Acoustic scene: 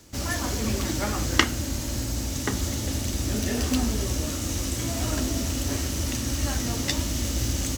crowded indoor